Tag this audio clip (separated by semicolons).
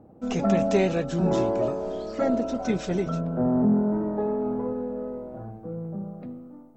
hop; jazz; lo-fi; lofi